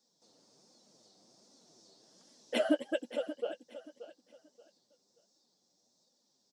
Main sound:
cough